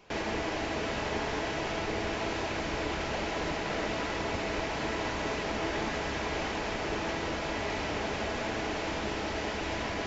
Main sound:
fan